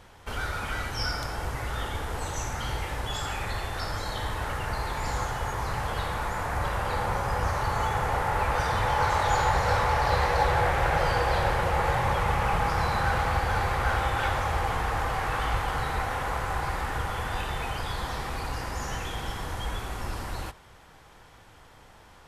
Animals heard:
American Crow, Gray Catbird, Ovenbird